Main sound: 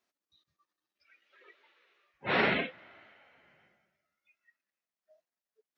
sigh